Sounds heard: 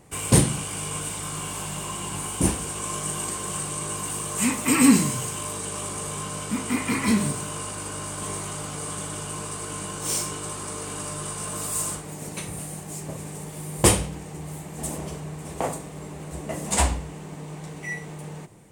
coffee machine, microwave, wardrobe drawer open close